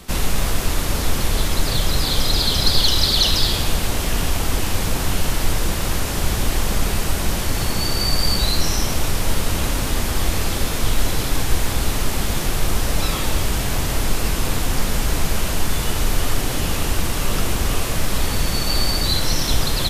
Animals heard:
Black-throated Green Warbler, Ovenbird, Yellow-bellied Sapsucker